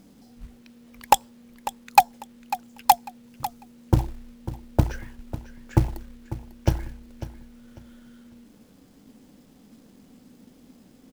goat hooves crossing a bridge.
Goats, Stories, Three-Billy-Goats-Gruff